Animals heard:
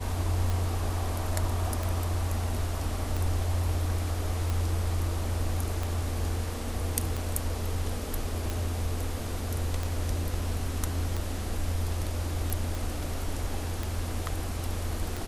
Canada Goose